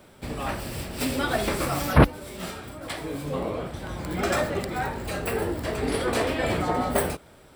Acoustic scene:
restaurant